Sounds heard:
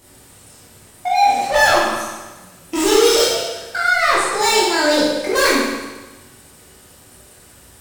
child speech and kid speaking, speech, human voice